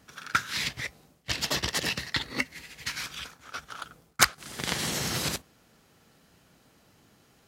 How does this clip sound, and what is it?
Lighting a match. Cleaned with floorfish.